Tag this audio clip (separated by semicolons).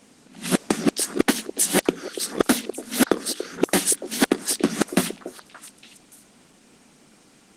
beat; beatbox; percussion